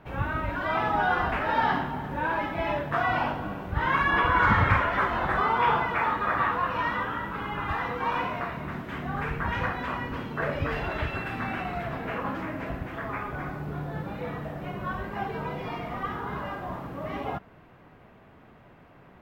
Japanese drinking game
A drinking game from a bar in American Village in Okinowa.
Freelance Android developer and indie game dev.
ambiance, ambient, field-recording, japan, street